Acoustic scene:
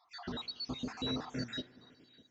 bus